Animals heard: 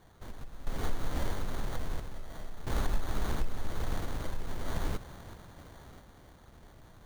Black-throated Green Warbler